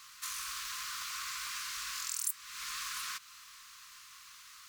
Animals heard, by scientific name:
Lluciapomaresius stalii